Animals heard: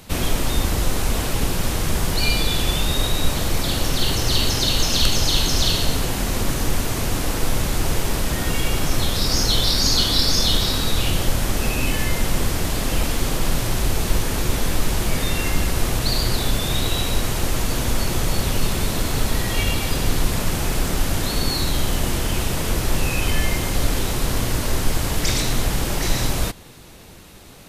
American Robin, Common Yellowthroat, Eastern Wood pewee, Field Sparrow, Ovenbird, Red-eyed Vireo, Wood Thrush